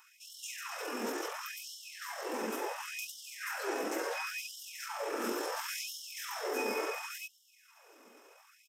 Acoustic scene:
subway station